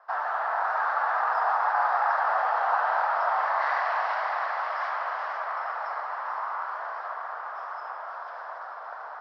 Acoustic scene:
residential area